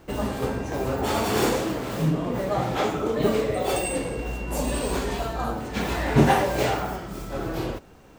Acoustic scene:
cafe